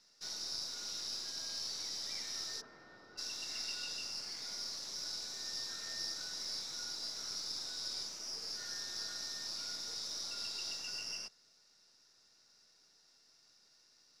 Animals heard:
Amazonian Motmot, Gray Antbird, Little Tinamou, White-throated Toucan